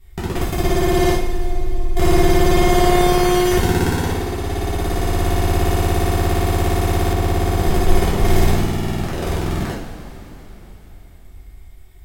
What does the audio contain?
APC-Scape3
APC, Atari-Punk-Console, diy, drone, glitch, Lo-Fi, noise